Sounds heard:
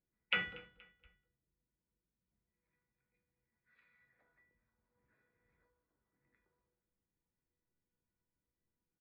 wardrobe drawer open close